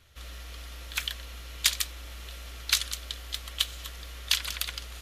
keyboard clicks
this is a key-board sound for: lego brick films, clay-mation, and other stuff